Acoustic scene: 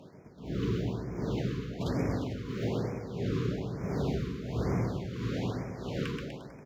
car